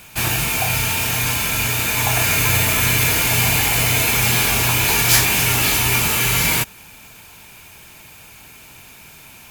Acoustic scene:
restroom